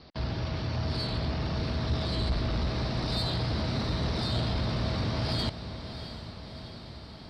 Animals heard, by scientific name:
Neotibicen pruinosus